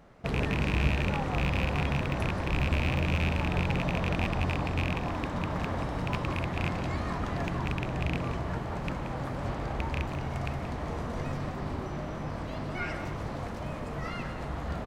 Katuhäly, aukio / Street in the city, square in the center of Helsinki, people, trams, traffic
Kolmen Sepän aukio Helsingissä 2000-luvulla. Monikielistä, etäistä puheensorinaa, askeleita, raitiovaunuja. Taustalla autoliikennettä ja vaimeaa musiikkia.
Äänitetty / Rec: Zoom H2, internal mic
Paikka/Place: Suomi / Finland / Helsinki
Aika/Date: 30.07.2008
Katu, Soundfx, Finnish-Broadcasting-Company, Street, Tram, Finland, City, Field-Recording, Suomi, Yle, Traffic, Kaupunki, Yleisradio, Tehosteet